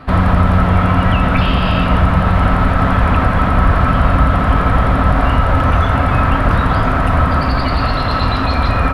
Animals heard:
Red-winged Blackbird